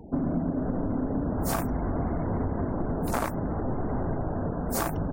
walking in snowstorm
steps, footstep, snowstorm, cold, snow, walk, walking, wind, footsteps